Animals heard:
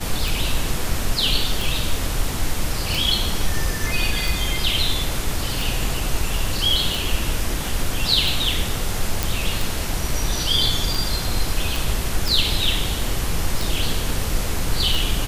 Black-throated Green Warbler, Blue-headed Vireo, Hermit Thrush, Red-eyed Vireo